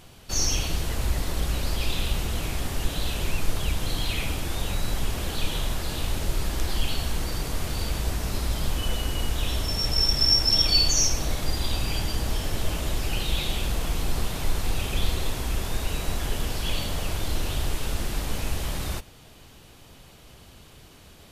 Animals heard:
Black-throated Green Warbler, Eastern Wood pewee, Red-eyed Vireo, Song Sparrow